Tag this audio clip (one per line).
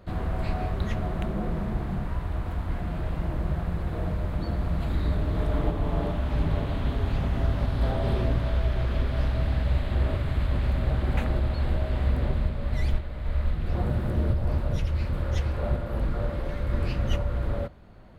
city
soundscape
background-sound
ambiance
general-noise